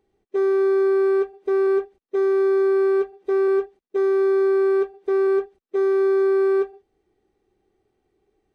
Car Honk MUS 152
horn, car-horn, beep, mus152, car-honk, car, honk